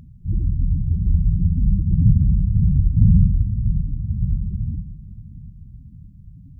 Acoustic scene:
bus